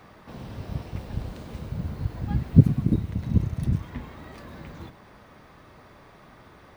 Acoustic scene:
residential area